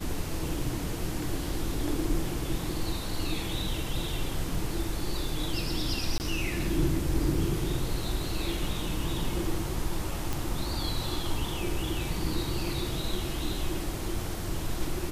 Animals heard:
Black-throated Blue Warbler, Eastern Wood pewee, Veery